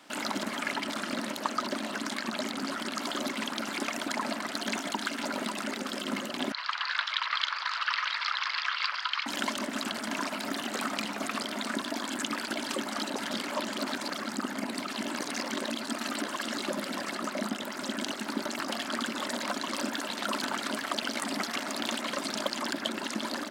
national water 01
One in a series of recordings of a small stream that flows into the Colorado River somewhere deep in the Grand Canyon. This series is all the same stream but recorded in various places where the sound was different and interesting.
stream, ambient, loop, dribble, relaxation, flow, river, noise, field-recording, relaxing, water, trickle